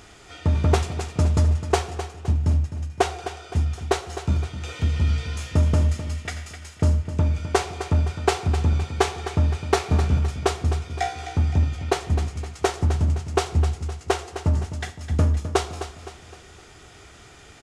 wax on wax off
165 bpm
fl studio and addictive drums vsti
beat, drum, bass, quantized, drums, jungle, breakbeat, drum-loop, groovy